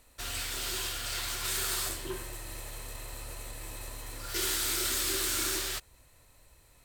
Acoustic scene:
restroom